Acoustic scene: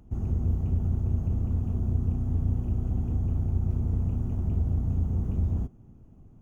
bus